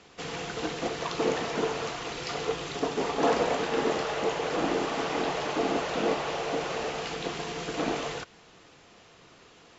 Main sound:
pump